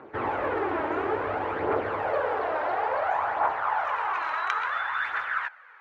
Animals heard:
Black-capped Chickadee, Northern Cardinal